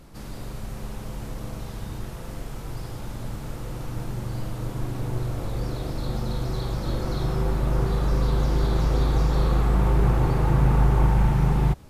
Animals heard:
Ovenbird, Red-eyed Vireo